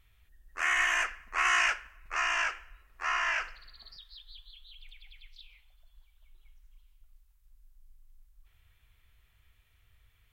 Varis raakkuu, vaakkuu / Crow, hooded crow cawing, chaffinch in the bg
Varis raakkuu voimakkaasti, taustalla peippo.
Paikka/Place: Suomi / Finland / Mikkeli / Anttola
Aika/Date: 19.05.1997
Field-Recording, Finnish-Broadcasting-Company, Finland, Birds, Lintu, Yle, Luonto, Nature, Bird, Linnut, Suomi, Soundfx, Tehosteet, Yleisradio